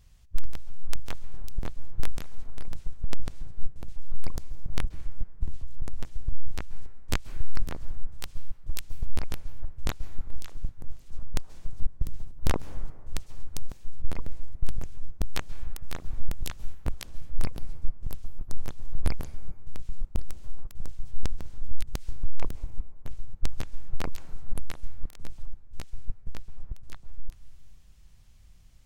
Noise Garden 08
1.This sample is part of the "Noise Garden" sample pack. 2 minutes of pure ambient droning noisescape. Noise interrupted with clicks.
electronic, soundscape